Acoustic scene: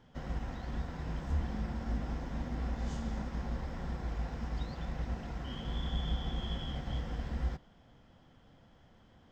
residential area